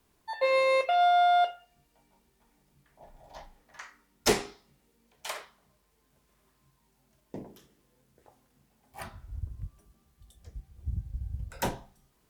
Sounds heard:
bell ringing, door open close, footsteps, keychain